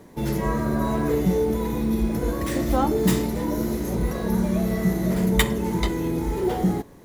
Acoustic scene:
crowded indoor